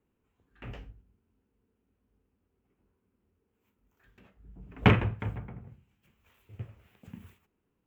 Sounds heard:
door open close, footsteps